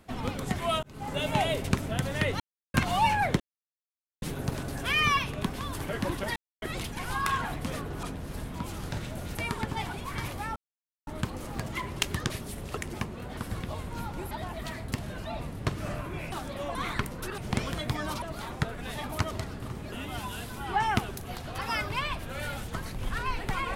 Street basketball in detroit
Street basketball at the Campus Martius in downtown Detroit